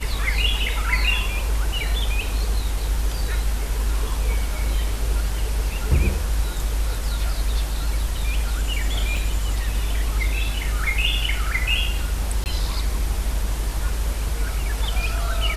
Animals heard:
White-browed Robin-Chat